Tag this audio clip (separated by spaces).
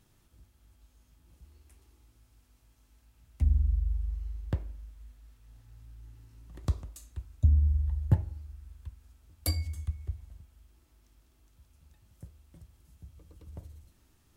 acoustic cello pickup unprocessed